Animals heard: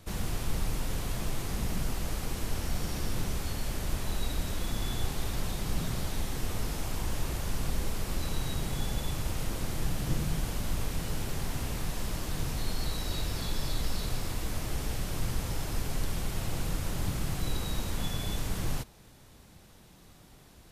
Black-capped Chickadee, Black-throated Green Warbler, Ovenbird